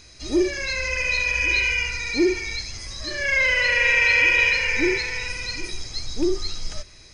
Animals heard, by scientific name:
Dendropsophus nanus, Leptodactylus fuscus, Leptodactylus labyrinthicus, Physalaemus albonotatus